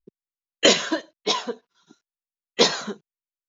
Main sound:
cough